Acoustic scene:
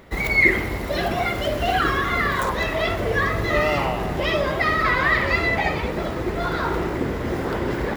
park